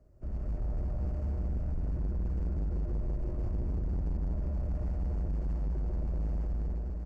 ambient hell
An edited version of putrid_heartbeat that sounds like the ambient music of somewhere horrifying. This could be used in a horror game or as an ambient music for a terrifying place in an adventure game.